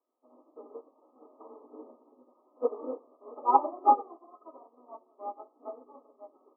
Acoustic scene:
cafe